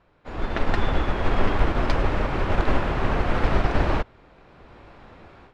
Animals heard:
Song Sparrow